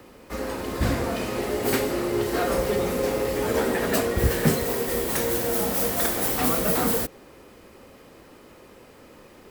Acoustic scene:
restaurant